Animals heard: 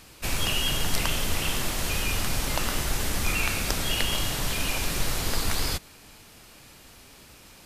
American Robin, Black-throated Blue Warbler